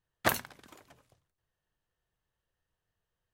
Breaking open a wooden crate.